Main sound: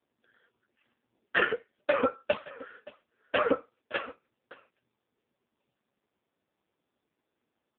cough